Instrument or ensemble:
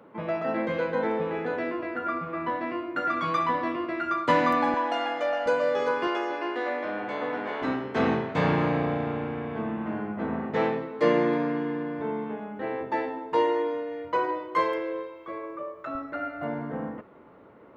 solo piano